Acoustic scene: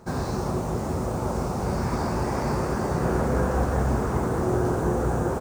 street